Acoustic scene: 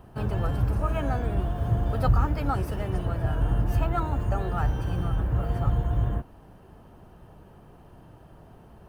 car